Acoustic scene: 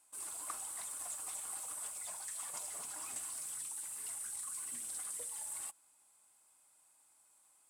kitchen